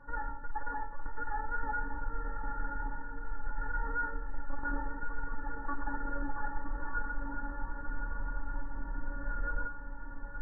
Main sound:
mosquito